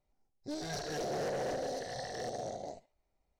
i made this in audiacity...it just me with some effects. hope you like..enjoy